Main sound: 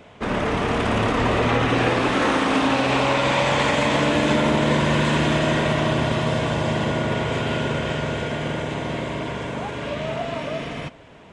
truck